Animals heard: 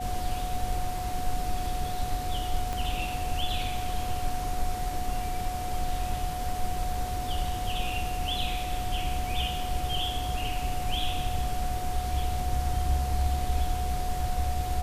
Scarlet Tanager